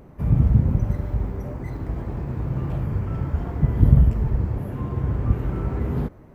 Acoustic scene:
street